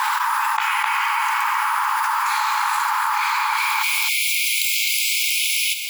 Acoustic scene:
subway station